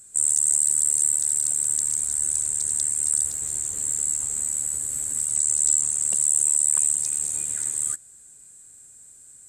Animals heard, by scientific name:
Tamasa tristigma